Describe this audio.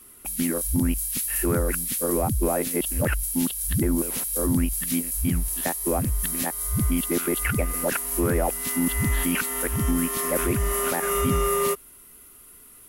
Loop 3- BrainFluid
percussion-loop, beat, rhythm, loop